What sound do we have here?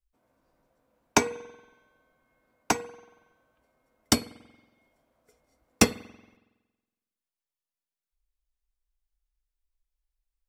Metal Tin Hit bang
banging a metal cup
bang, hit, metal, tin